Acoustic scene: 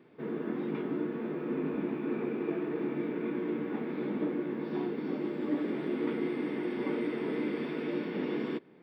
subway